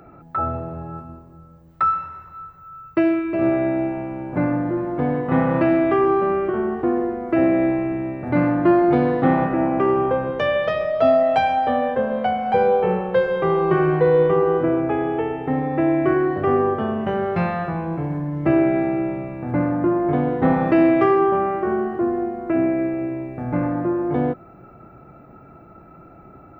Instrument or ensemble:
solo piano